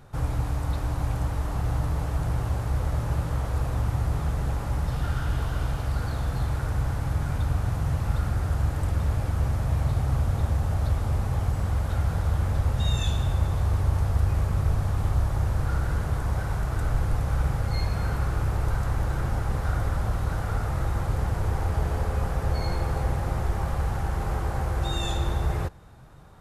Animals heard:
American Crow, Blue Jay, Red-winged Blackbird